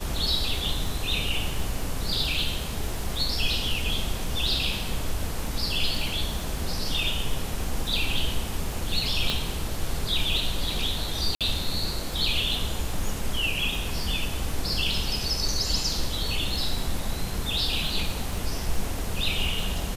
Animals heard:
Black-throated Blue Warbler, Chimney Swift, Eastern Wood pewee, Red-eyed Vireo